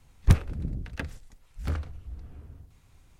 Balloon sequence - Zoom H2
movement, random